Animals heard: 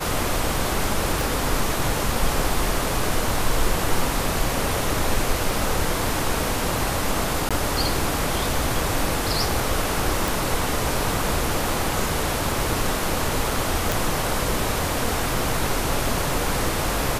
Dusky Flycatcher